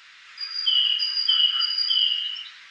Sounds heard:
bird, wild animals, animal